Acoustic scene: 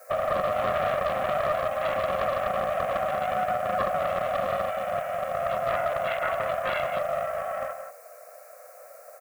subway